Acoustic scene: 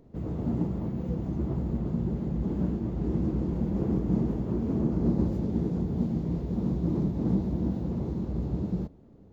subway